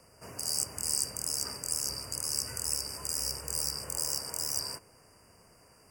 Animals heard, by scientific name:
Eumodicogryllus bordigalensis